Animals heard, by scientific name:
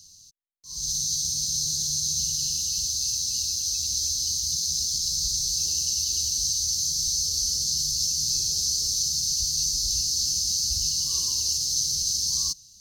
Psaltoda claripennis